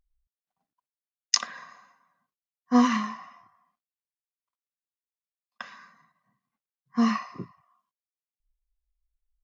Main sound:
sigh